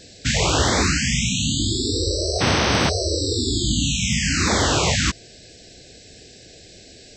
Random noise generator.
generative, noise